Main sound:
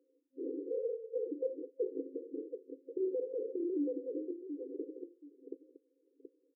laughter